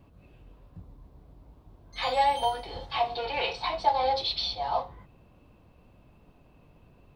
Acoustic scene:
kitchen